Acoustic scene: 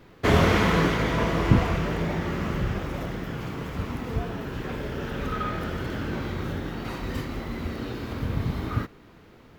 residential area